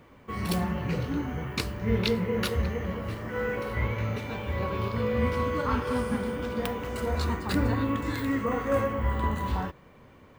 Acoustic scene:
park